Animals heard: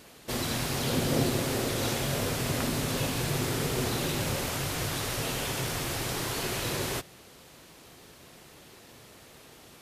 Red-eyed Vireo